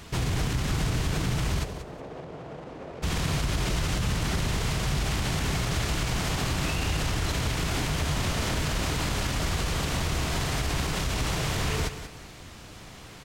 One of the thunderclaps during a thunderstorm that passed Amsterdam in the morning of the 16Th of July 2007. Recorded with an Edirol-cs15 mic. on my balcony plugged into an Edirol R09.
field-recording, rain, noise, thunderstorm, nature, thunder